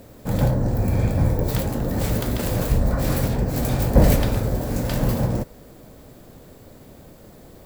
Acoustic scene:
elevator